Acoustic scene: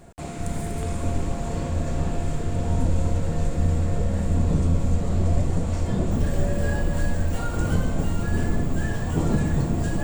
subway